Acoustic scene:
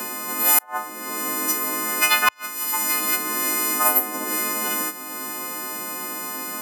kitchen